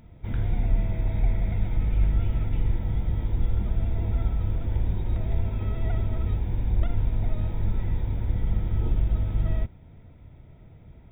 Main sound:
mosquito